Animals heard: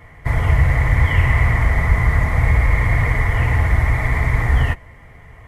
Veery